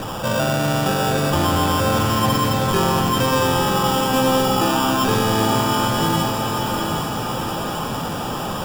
Loop 2- Valley of Moons
A Loop created from my piece-